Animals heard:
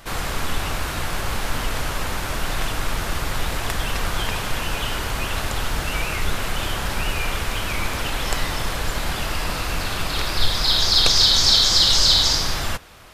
American Robin, Ovenbird, Yellow-bellied Sapsucker